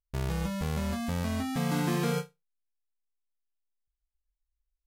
A short jingle that represents a successful action, end of level in a video game, or any other kind of job well done.